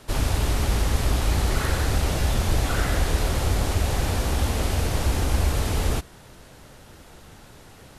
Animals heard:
Red-bellied Woodpecker